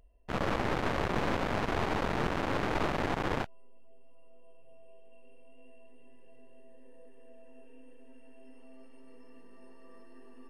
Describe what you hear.
CARBON BASED LIFEFORMS-73
LAYERS 012 - Carbon Based Lifeforms is an extensive multisample package containing 128 samples. The numbers are equivalent to chromatic key assignment covering a complete MIDI keyboard (128 keys). The sound of Carbon Based Lifeforms is quite experimental: a long (over 2 minutes) slowly evolving dreamy ambient drone pad with a lot of subtle movement and overtones suitable for lovely background atmospheres that can be played as a PAD sound in your favourite sampler. The experimental touch comes from heavily reverberated distortion at random times. It was created using NI Kontakt 4 in combination with Carbon (a Reaktor synth) within Cubase 5 and a lot of convolution (Voxengo's Pristine Space is my favourite) as well as some reverb from u-he: Uhbik-A.
ambient, artificial, drone, evolving, experimental, multisample, pad, soundscape, space